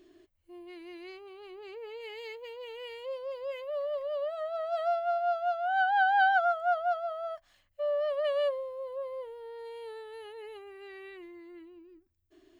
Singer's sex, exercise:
female, scales